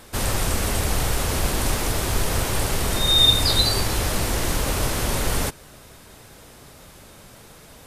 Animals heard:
Hermit Thrush